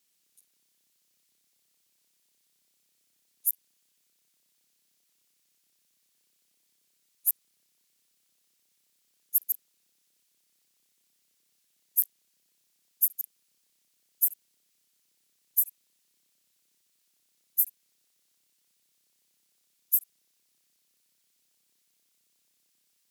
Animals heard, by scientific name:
Steropleurus andalusius